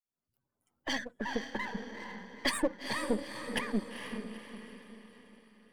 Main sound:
cough